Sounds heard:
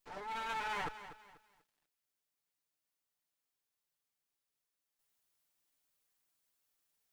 meow, cat, domestic animals and pets, animal